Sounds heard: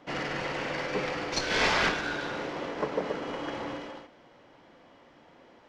train, rail transport, vehicle